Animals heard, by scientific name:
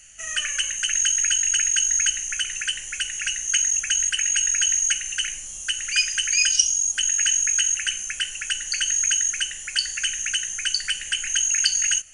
Dendropsophus minutus, Dendropsophus nanus, Leptodactylus podicipinus, Physalaemus albonotatus